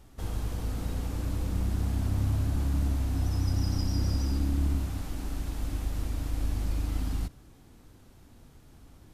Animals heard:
Yellow-rumped Warbler